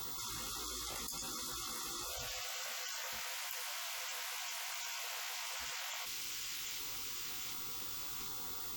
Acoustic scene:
kitchen